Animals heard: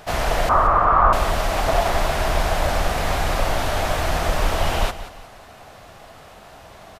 Red-eyed Vireo